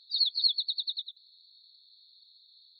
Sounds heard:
bird vocalization and bird call and bird song, bird, wild animals, animal